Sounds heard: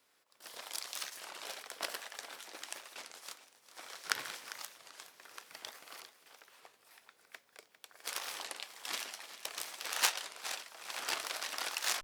crumpling and crinkling